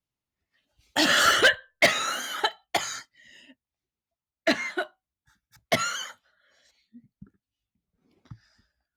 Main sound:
cough